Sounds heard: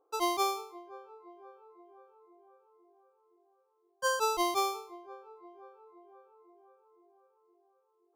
ringtone, telephone, alarm